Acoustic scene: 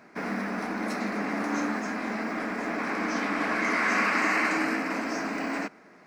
bus